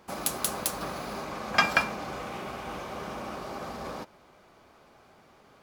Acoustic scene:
kitchen